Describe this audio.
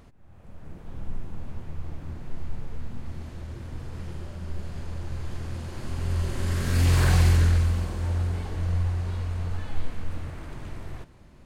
bike race 01
A woman's bike race. First the pacing motorcycle goes by, then the lead racer, then the rest of the racers. There is a small amount of cheering from the crowd.
Recorded with a pair of AT4021 mics into a modified Marantz PMD661.